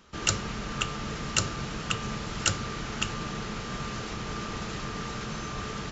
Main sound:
valve